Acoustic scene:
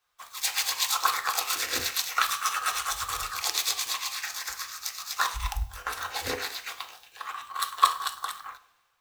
restroom